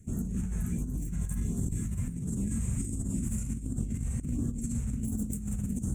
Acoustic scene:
street